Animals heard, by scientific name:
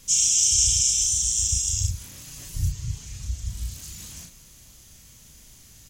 Cicada barbara